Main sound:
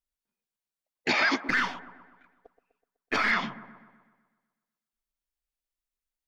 cough